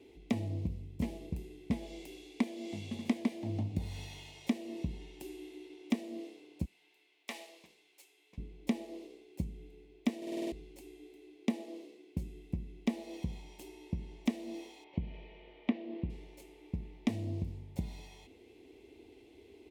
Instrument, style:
drum kit, rock